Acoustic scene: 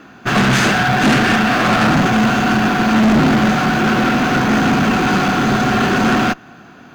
elevator